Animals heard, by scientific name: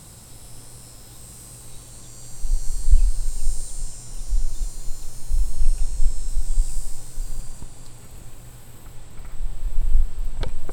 Neotibicen davisi